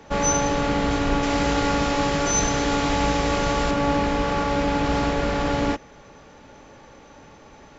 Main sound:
fan